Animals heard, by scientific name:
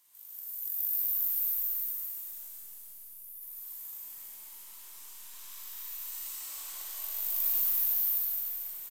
Saga hellenica